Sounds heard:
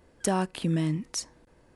female speech and woman speaking, speech, human voice